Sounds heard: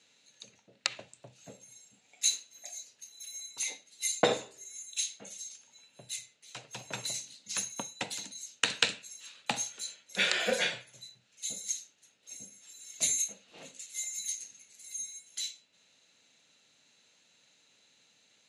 keyboard typing, keychain